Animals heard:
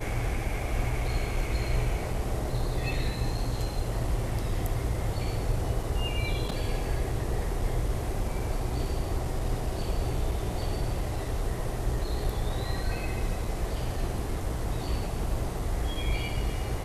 American Robin, Eastern Wood-Pewee, Red-bellied Woodpecker, Wood Thrush